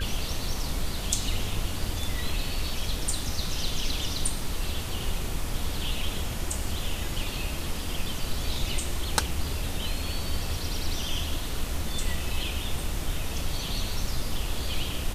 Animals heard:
Black-throated Blue Warbler, Chestnut-sided Warbler, Eastern Chipmunk, Eastern Wood pewee, Ovenbird, Red-eyed Vireo